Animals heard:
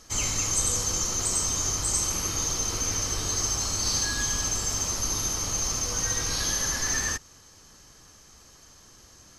Buff-throated Woodcreeper, Cinereous Tinamou, Gray-fronted Dove, White-winged Becard, unidentified bird